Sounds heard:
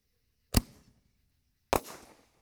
fireworks, explosion